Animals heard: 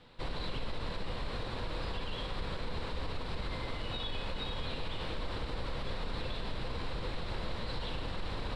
Hermit Thrush, Red-eyed Vireo